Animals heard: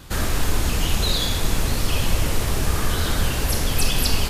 American Crow, Blue-headed Vireo, Red Squirrel, Red-eyed Vireo